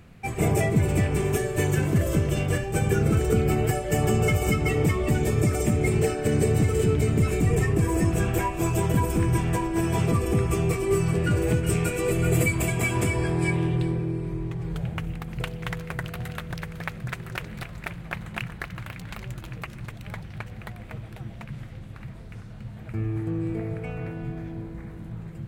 South American musicians playing at The Mound, Edinburgh. Soundman OKM > Sony MD > iRiver H120